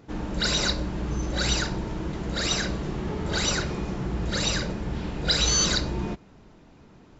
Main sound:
slide rail